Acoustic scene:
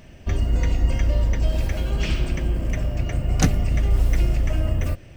car